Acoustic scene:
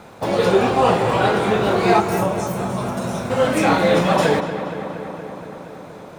crowded indoor